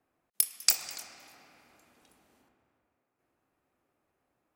Dropped, crushed egg shells. Processed with a little reverb and delay. Very low levels!
crackle, eggshell, ice, drop, crush, splinter, crunch